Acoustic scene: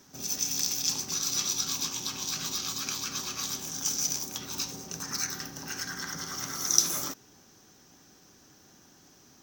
restroom